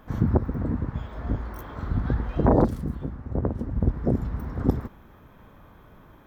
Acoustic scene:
residential area